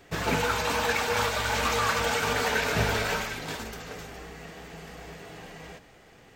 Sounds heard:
toilet flushing